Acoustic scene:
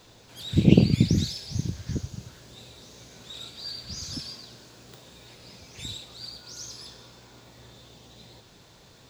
park